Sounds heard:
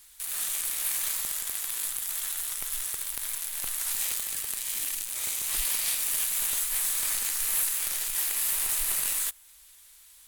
frying (food), domestic sounds and home sounds